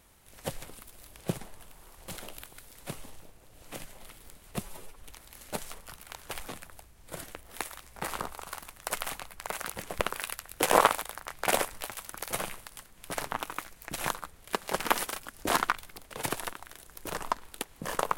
Walking on Crunchy Ice (01/30/2014)
A huge ice storm moves in to the back woods of North Carolina on 01/30/2014. First it snowed...and then it sleeted. When all that sleet froze on the surface of the snow, walking in this winter-wonderland produced an amazing sound. So, I put on my boots, grabbed my ZoomH4N and set out to record the magic!
This would be very useful as Foley FX for walking in any frozen environment. I walked on various surfaces and depths of ice and snow throughout. I tried to leave enough space between steps so that the sounds do not overlap so that they can be cut for editing purposes.